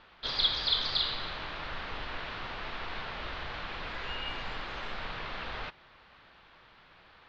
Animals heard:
Blackburnian Warbler, Ovenbird, Wood Thrush